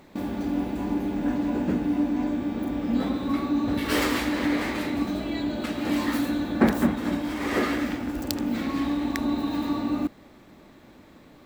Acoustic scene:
cafe